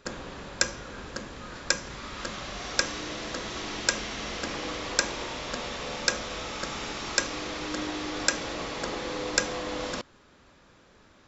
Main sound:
valve